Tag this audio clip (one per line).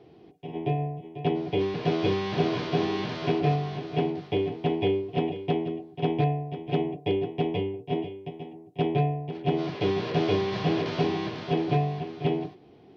amp
amplifier
effect
electric-guitar
gate
gated
guitar